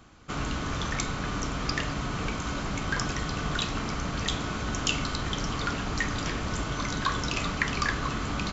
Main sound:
pump